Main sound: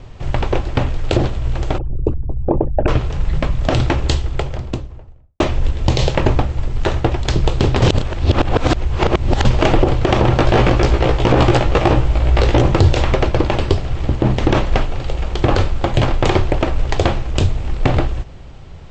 rain